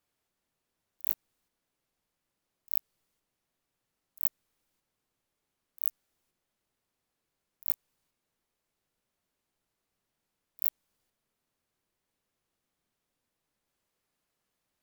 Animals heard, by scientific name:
Phaneroptera nana